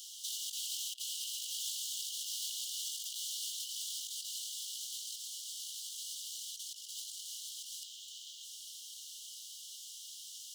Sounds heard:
thunder, thunderstorm